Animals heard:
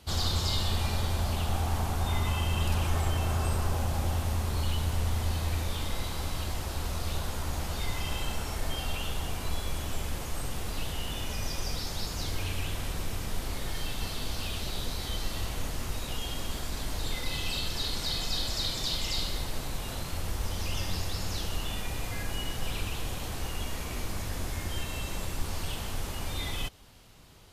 Blackburnian Warbler, Chestnut-sided Warbler, Eastern Wood pewee, Ovenbird, Red-eyed Vireo, Wood Thrush